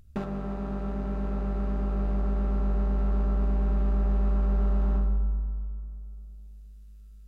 Deep detuned analog synth bass
From a Minimoog
analog, synth, moog, minimoog, agressive, synthetizer, deep, bass